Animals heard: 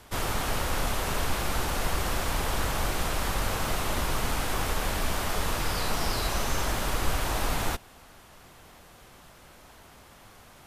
Black-throated Blue Warbler